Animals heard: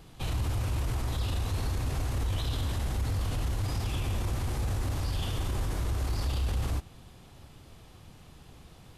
Red-eyed Vireo